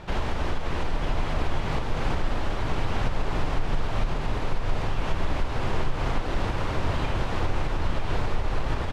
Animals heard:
Red-eyed Vireo